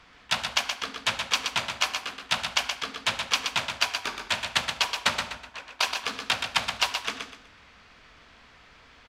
Rim percussion for action or dramatic films. 120 BPM